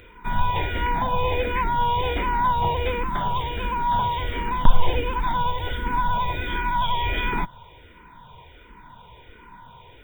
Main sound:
mosquito